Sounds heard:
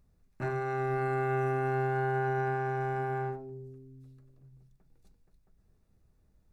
bowed string instrument, musical instrument, music